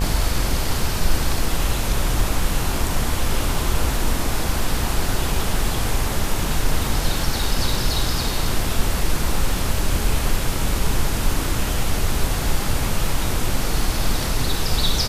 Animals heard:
Ovenbird